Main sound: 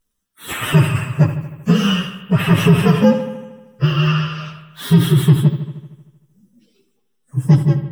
laughter